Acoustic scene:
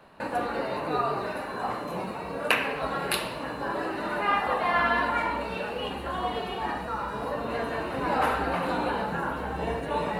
cafe